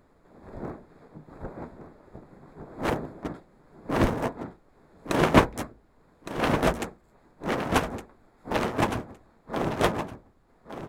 Fluffing A Blanket
Here you go, some free stuff to spice up your vids.
I did a couple of fluffs tbh
MIC: Samsung C01U pro.
pillow, blanket, fluffing, fabric, shake, bed, fluff